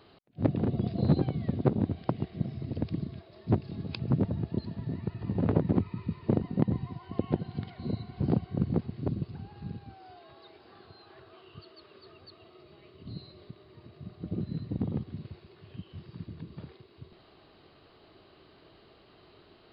Standing in the middle of the Kilauea Iki Crater in Volcanoes National Park, listening to the reflections of peoples’ voices bounce off the crater walls. This recording is too windy for use in production, but can be used for research.
Recorded on 31 December 2012 with a Zoom H4. Light edits done in Logic.